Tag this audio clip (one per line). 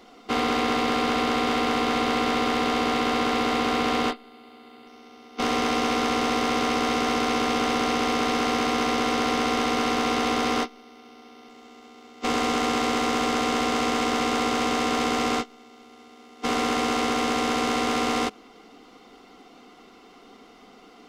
Kulturfabrik
Synthesizer